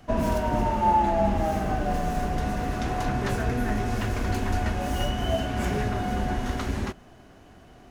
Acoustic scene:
subway